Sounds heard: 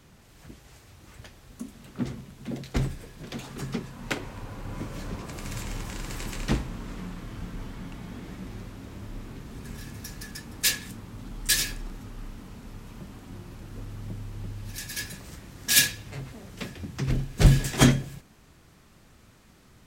wardrobe drawer open close, window open close